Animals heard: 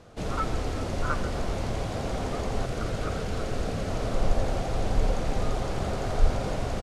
Canada Goose